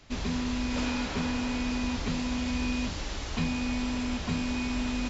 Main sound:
slide rail